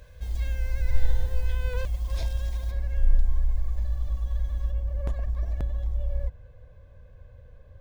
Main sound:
mosquito